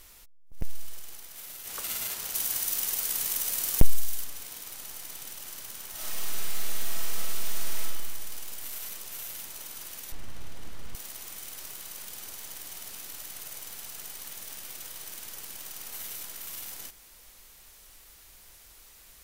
electric noise edirol r-44 pumped volume
edirol-r-44, electric, noise